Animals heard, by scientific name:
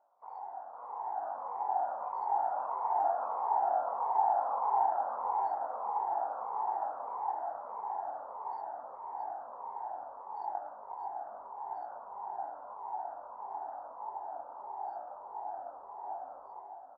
Acheta domesticus